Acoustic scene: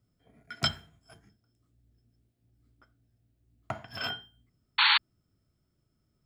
kitchen